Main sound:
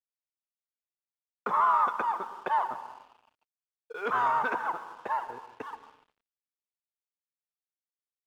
cough